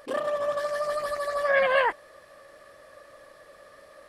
sonokids-omni-15
Part of my unfinished pack of sounds for Sonokids, me making some noise with my mouth while shaking my head really fast. Total nonsense.
male, voice, sonokids, mouth